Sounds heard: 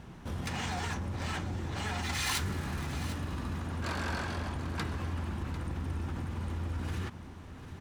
truck, motor vehicle (road), vehicle